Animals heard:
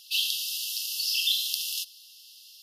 Red-eyed Vireo